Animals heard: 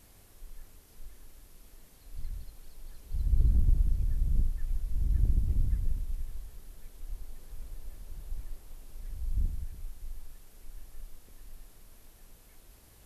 Hawaii Amakihi